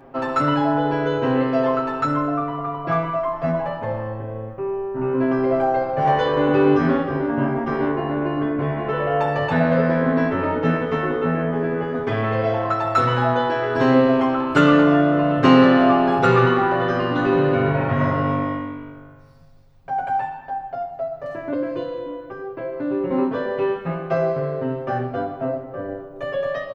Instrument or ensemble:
solo piano